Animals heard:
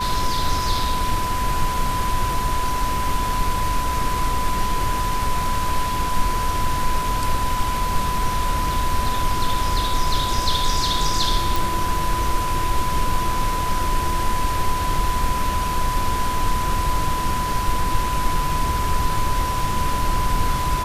Ovenbird